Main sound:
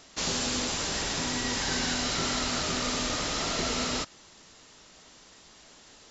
slide rail